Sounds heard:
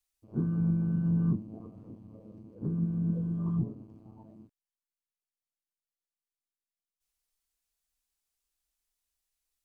telephone, alarm